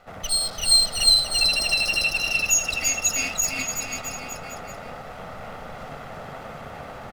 20200303 birds of spring
There is some cultural noise in the background, but the bird song is clear enough. This little fellow is a singing bird on a wire, looking for a mate on the morning of March 3, 2020 in Dartmouth, Nova Scotia.
Scotia, bird, spring, chirping, Nova